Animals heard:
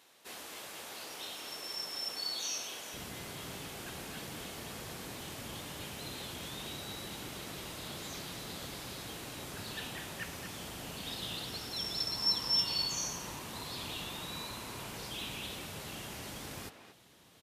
American Robin, Black-throated Green Warbler, Common Yellowthroat, Eastern Wood pewee, Red-eyed Vireo